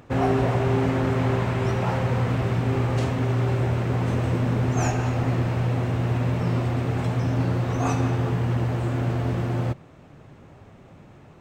The noise of the city
environment, outdoors